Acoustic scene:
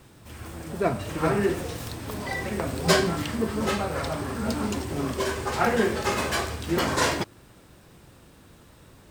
restaurant